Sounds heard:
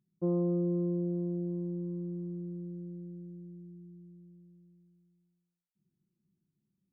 bass guitar, guitar, plucked string instrument, musical instrument, music